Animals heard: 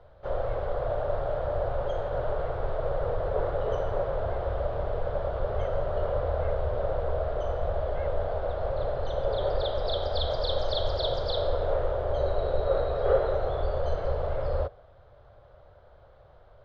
Ovenbird, Red-breasted Nuthatch, Rose-breasted Grosbeak, Winter Wren